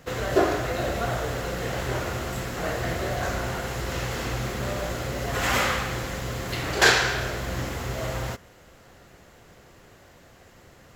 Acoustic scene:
restaurant